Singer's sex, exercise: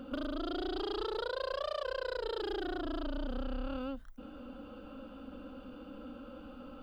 female, scales